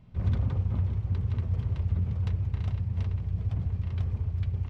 Car idle and turn off vintage MG convertable
Vintage 1970's MG convertible
off, car, engine, idle, turn